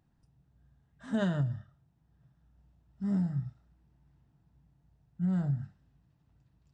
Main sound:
sigh